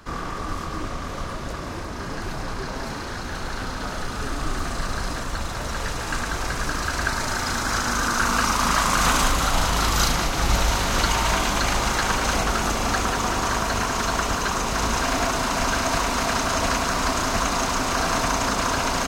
street calm +hissy throaty truck pull up and idle for a while Ouagadougou, Burkina Faso, Africa
Africa, calm, idle, street, truck